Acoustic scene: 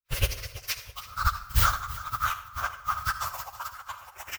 restroom